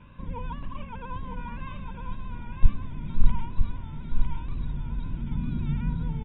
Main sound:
mosquito